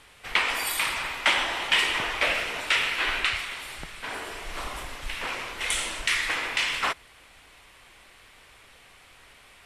going out220810
22.08.2010: about 21.30. me and my friend are going out for a soundwalk.